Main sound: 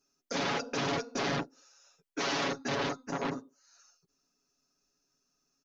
cough